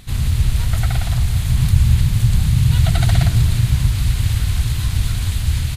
this is the sound of a flock of sandhill cranes in a field in albuquerque, new mexico. other sounds include: dried corn stalks in the breeze and the sound of my footsteps as i walk through the field.
birds, field-recording